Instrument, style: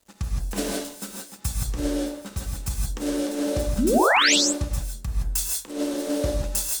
drum kit, funk